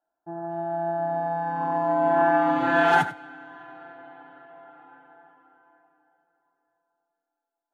Movie Short Swell
I made this sound on my way to college!
Really easy movie sound! made with 3 reverse instruments layered and processed!
More coming up!
boom, cinematic, movie, reverse, swell, title, trailer, transition